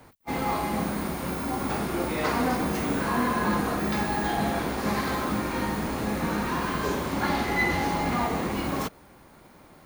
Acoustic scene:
cafe